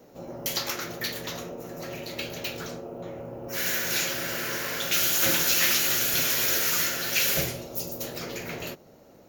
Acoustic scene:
restroom